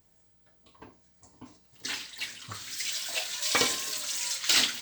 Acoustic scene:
kitchen